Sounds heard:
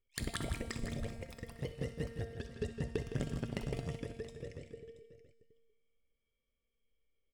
gurgling, water